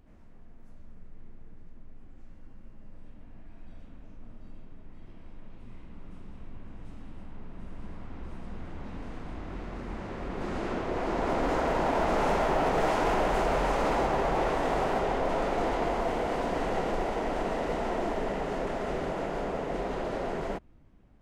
Subway Pass Train
train, city, undergroud, platform, subway, new-york, field-recording, loud, nyc, passing